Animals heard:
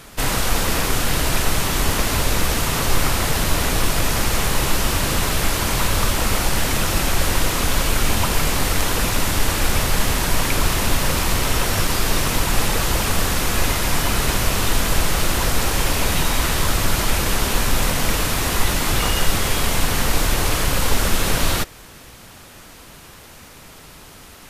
Black-throated Green Warbler, Hermit Thrush, Ovenbird